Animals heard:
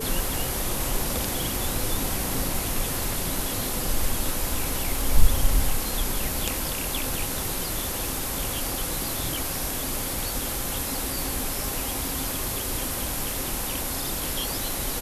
Eurasian Skylark, Hawaii Amakihi